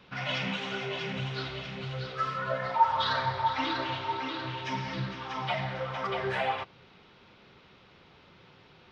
ambidextrous language
This sound is from a collection of Sound FX I created called Sounds from the Strange. These sounds were created using various efx processors such as Vocoders, Automatic filtering, Reverb, Delay and more. They are very different, weird, obscure and unique. They can be used in a wide variety of visual settings. Great for Horror Scenes, Nature, and Science Documentaries.
dark, chaotic, Different, disturbing, Unique, Efx, bright, Sound, Universe, confused, big, Space, Nature, FX, Strange, aggressive, Weird, Ufo, calm, Soundtrack, Transformational, discovery